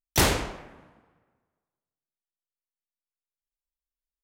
A firing SFX from a battle rifle, artificially created with Audacity.
Battle, Gunshot, Rifle